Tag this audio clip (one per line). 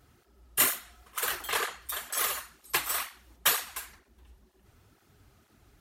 cafe
clank
clinking
dining
dishes
restaurant
silverware